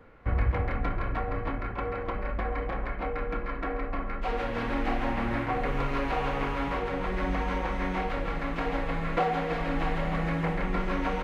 This is music for if you have a super hero who is about to change into his super hero form! or is getting ready to suit up! or a montage of him training and finally he is ready!
Maurice "YoungBlaze" Clopton